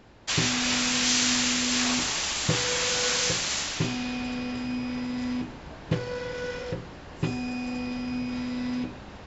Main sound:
slide rail